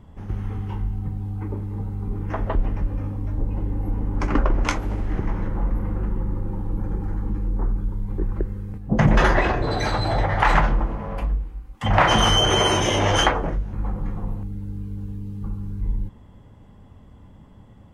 old lift, which would need some oil...
ambient, house, lift